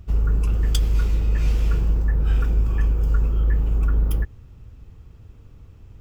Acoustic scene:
car